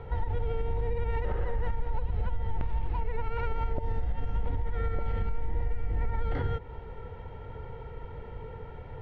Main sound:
mosquito